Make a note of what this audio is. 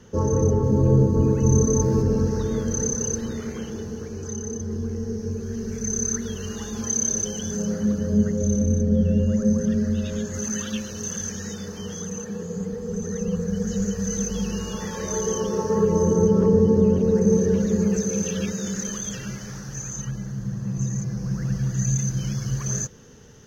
Myst Forest Drone Atmo Dark Fantasy Cinematic